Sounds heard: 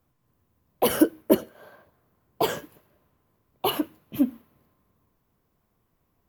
cough, respiratory sounds